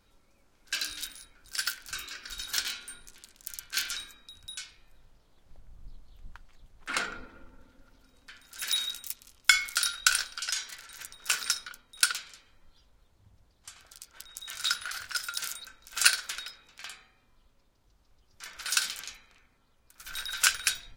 small chain wrap around metal gate bars like locking it various1
small chain wrap around metal gate bars like locking it various
metal, lock, bars, gate, wrap, chain, small